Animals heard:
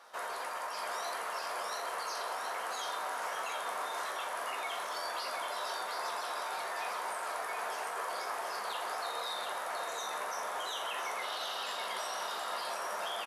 American Robin, Gray Catbird, Red-winged Blackbird